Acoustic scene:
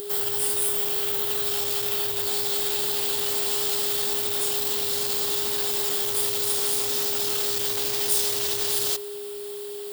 residential area